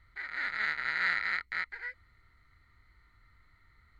scratch.long.13
friction, instrument